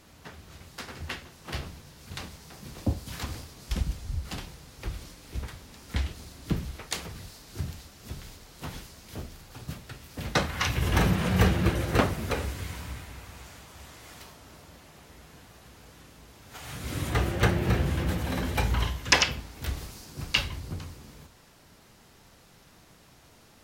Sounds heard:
footsteps, wardrobe drawer open close